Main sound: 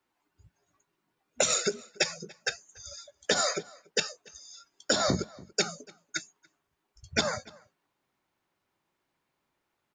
cough